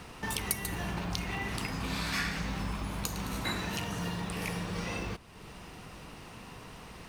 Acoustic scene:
restaurant